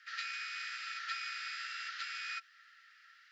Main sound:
slide rail